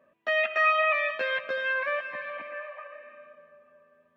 A solo guitar sample recorded directly into a laptop using a Fender Stratocaster guitar with delay, reverb, and chorus effects. It is taken from a long solo I recorded for another project which was then cut into smaller parts and rearranged.